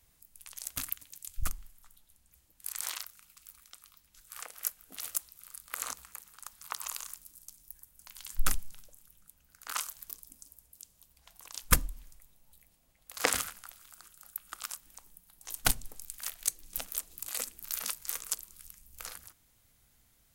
Ripping slimy squelching flesh(comp,lmtr,dns,Eq,lmtr)
This sound can be useful for sounding the effects associated with such non-humane acts as tearing flesh and actions like this. In fact, here you only hear the sounds of digging in a plate with mushrooms boiled for grinding in a meat grinder. The mushrooms were freshly picked. Yummy. Thus, not a single living thing was harmed during this recording. My stomach too.)))If it does not bother you, share links to your work where this sound was used.
arm, cinematic, crack, crunch, effects, film, flesh, gore, leg, movie, neck, sfx, slime, squish, suspense, tear